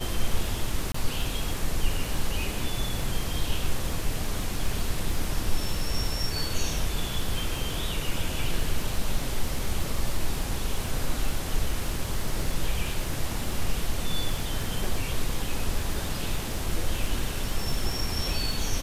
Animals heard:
American Goldfinch, American Robin, Black-capped Chickadee, Black-throated Green Warbler, Red-eyed Vireo